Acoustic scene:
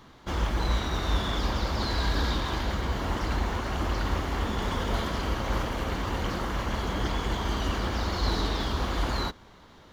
park